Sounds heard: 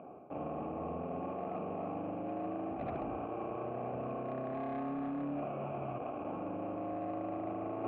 accelerating and revving and vroom, engine